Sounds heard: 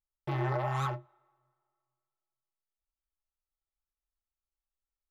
musical instrument, music